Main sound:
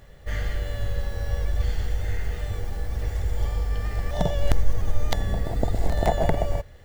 mosquito